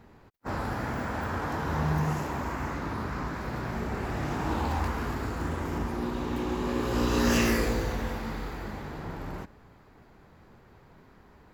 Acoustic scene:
street